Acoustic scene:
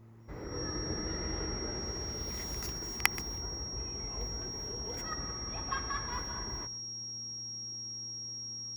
residential area